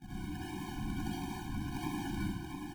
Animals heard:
Apapane, Iiwi, Omao